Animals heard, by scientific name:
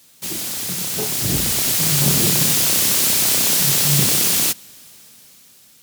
Pteronemobius lineolatus